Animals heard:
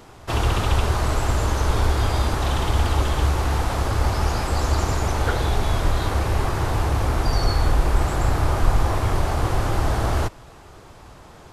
Belted Kingfisher, Black-capped Chickadee, Red-winged Blackbird, Yellow Warbler